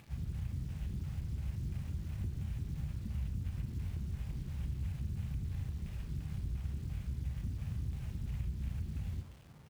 Low Rumble
noise, wind, rumble